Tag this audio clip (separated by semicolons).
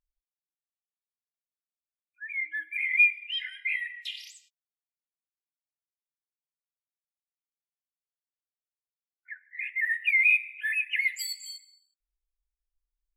blackbird; dawn; flute; garden; isolated; park; song; whistling